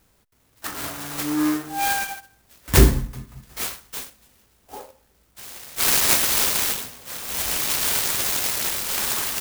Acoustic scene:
restroom